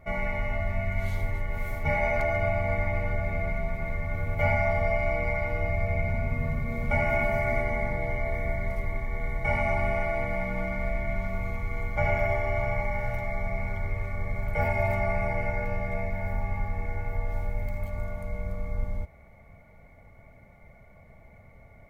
Clock strike
Medieval clock striking
antique, clock, Medieval, striking